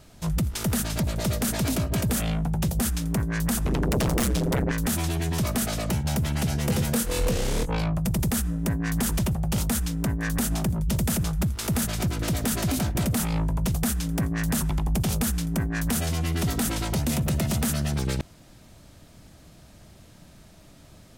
Bloodburner (loop 1)
bass, compression, dubstep, electronic, Fruity-Loops, fx, hat, house, kick, limiter, perc, reverb, snare, synth